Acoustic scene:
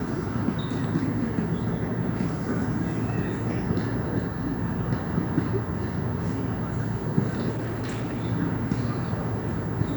park